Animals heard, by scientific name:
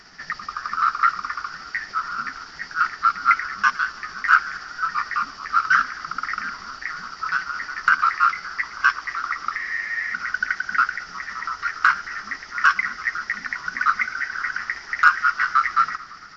Boana bischoffi, Leptodactylus latrans, Sphaenorhynchus surdus